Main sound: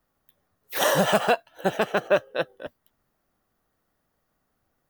laughter